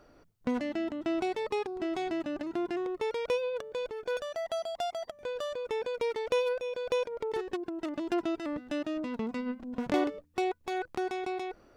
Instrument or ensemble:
acoustic guitar